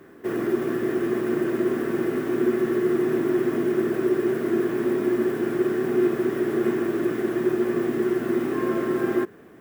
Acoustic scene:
subway